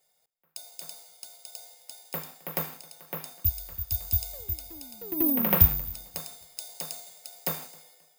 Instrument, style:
drum kit, jazz